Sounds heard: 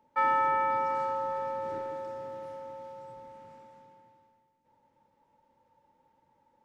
church bell, percussion, musical instrument, music, bell